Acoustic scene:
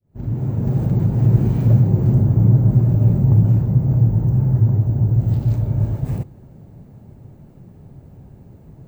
car